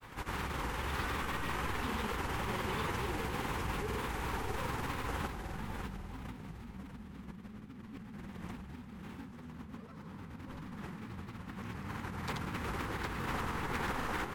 Berlin Street Night Ambience
Berlin night ambience in a side road of the Greifswalder Straße. You hear a train (S-Bahn) driving off, a motor bike passing by, bicycles, people and wind and silence. Mid February 2014.
city, urban, car, berlin, relaxing, people, noise, night-time, silent, ambience, bicycle, sleepy-time, night, quiet, germany, motorbike